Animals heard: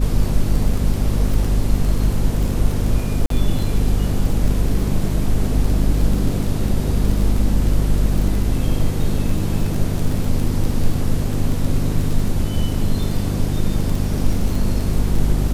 Black-throated Green Warbler, Hermit Thrush